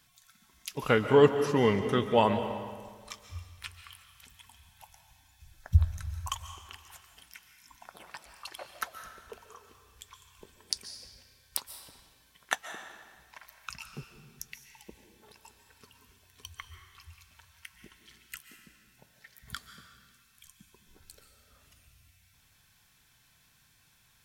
disgusting gross chewing with mouth open, on a Shure KSM27